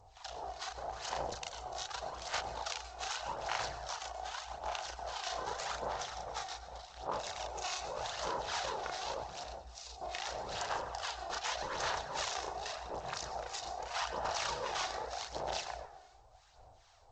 Stirring dry snack mix OR "gravel"
"Old woman stirring S'mores Goldfish snack in a kid's cup with a kiwi spoon."
Can be used to convey rolling or driving over gravel, stirring pebbles, digging rocks, or stirring a snack mix in a plastic cup.